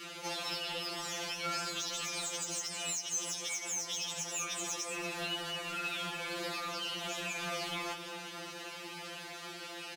morning-birds short01
Recording taken in November 2011, at a inn in Ilha Grande, Rio de Janeiro, Brazil. Birds singing, recorded from the window of the room where I stayed. Strangely, the bird sounds here are better than the ones I recorded in the forest :P.
bird, birds, brazil, field-recording, ilha-grande, morning, rio-de-janeiro